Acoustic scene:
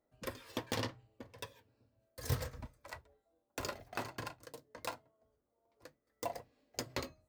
kitchen